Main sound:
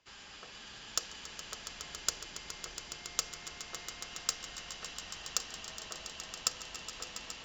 valve